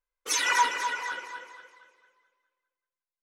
Magic Burst3
Made in Audacity using some wood breaking, and partially my voice, added delay, and added partial reverb.
spell, magic, sparkle